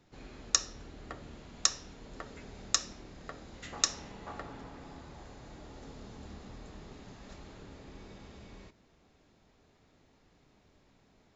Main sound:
valve